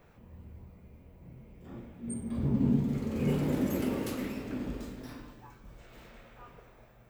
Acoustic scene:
elevator